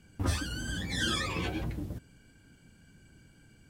Wood door squeak sound effect I made for a video game I developed.
Close, Closing, Creak, Creaking, Door, Old, Open, Squeak, Squeaking, Wooden